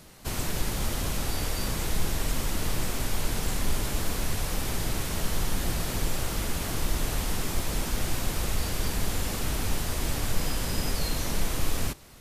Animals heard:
Black-throated Green Warbler